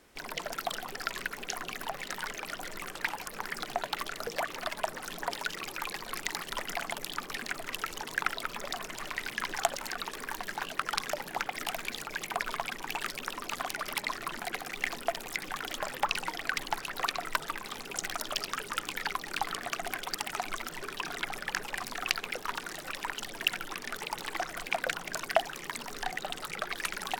broken top creek 16
One in a series of small streams I recorded while backpacking for a few days around a volcano known as Broken Top in central Oregon. Each one has a somewhat unique character and came from small un-named streams or creeks, so the filename is simply organizational. There has been minimal editing, only some cuts to remove handling noise or wind. Recorded with an AT4021 mic into a modified Marantz PMD 661.
ambient, babbling, brook, creek, field-recording, gurgle, liquid, relaxing, river, splash, stream, trickle, water